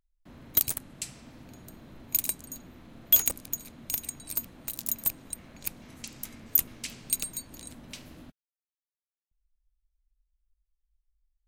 chain clanging
short audio file of chains being knocked against each other slowly
noise, chain, impact, wall, owi, metallic, clang, metal, clatter